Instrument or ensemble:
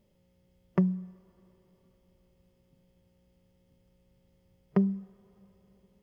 electric guitar